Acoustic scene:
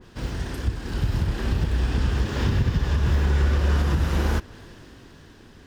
residential area